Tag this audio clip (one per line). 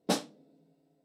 dataset
drums
drumset
sample
Sennheiser-e945
snare
snare-drum